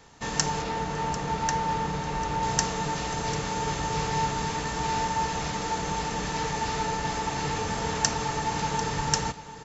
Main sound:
valve